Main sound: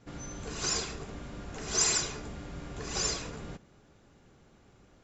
slide rail